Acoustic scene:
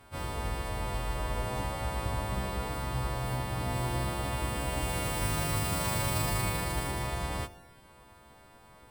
street